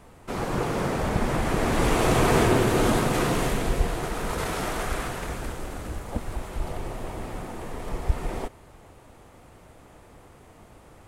Hacsa beach Coloane macau